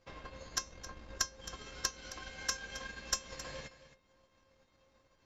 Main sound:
valve